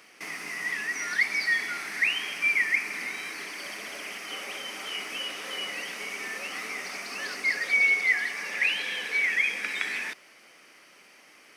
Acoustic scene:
park